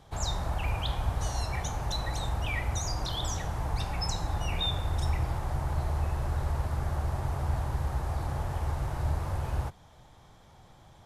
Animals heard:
Gray Catbird